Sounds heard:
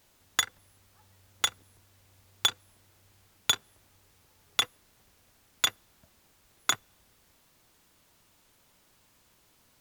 hammer, tools